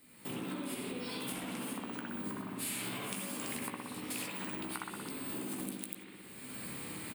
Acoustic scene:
bus